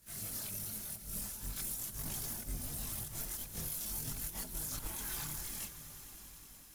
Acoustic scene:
kitchen